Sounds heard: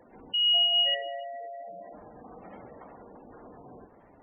subway and metro and underground, rail transport, vehicle